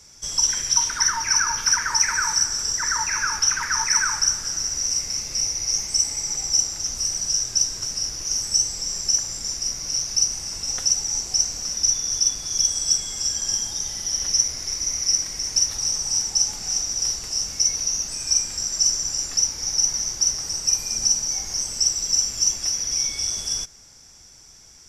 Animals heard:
Amazonian Grosbeak, Hauxwell's Thrush, Little Tinamou, Plumbeous Antbird, Ruddy Pigeon, Thrush-like Wren, unidentified bird